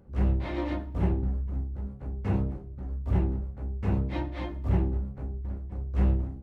Tense cello playing for a tense situation.